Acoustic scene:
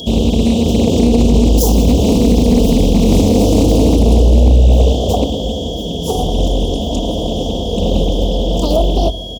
street